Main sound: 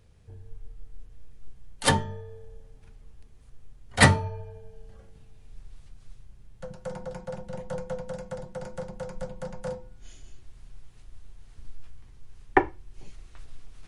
guitar